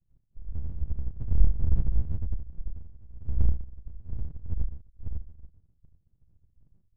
rumble caused by fumble on a zoom
deep, rumble